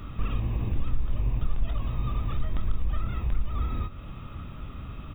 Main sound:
mosquito